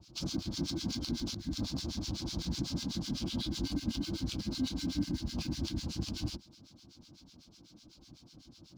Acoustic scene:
subway station